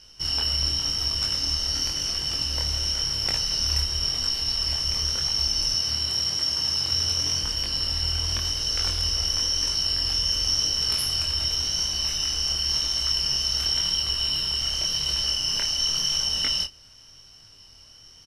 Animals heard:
White-eared Ground-Sparrow